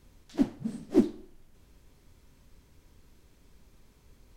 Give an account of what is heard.
wind swing 31
I use a bamboo stick to generate some wind *swoosh* sounds.
Find more similar sounds in the bamboo stick swosh, whoosh, whosh, swhoosh... sounds pack.
This recording was made with a Zoom H2.
stick, wisch, swish, zoom, swoosh, woosh, swosh, whip, flup, attack, public, air, whoosh, wind, weapon, h2, swhish, swash, punch, cut, zoom-h2, bamboo, swing, domain, wish, luft